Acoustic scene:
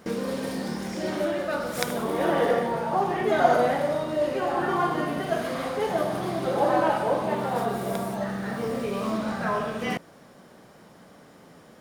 crowded indoor